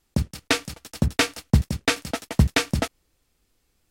jungle beat 1
A simple Drum 'n' Bass beat (at about 175 bpm) I threw together the other night. Enjoy!